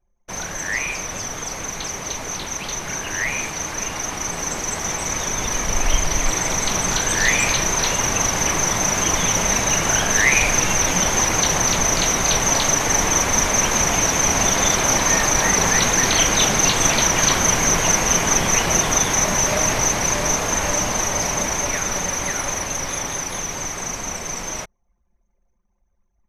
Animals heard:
Slate-colored Boubou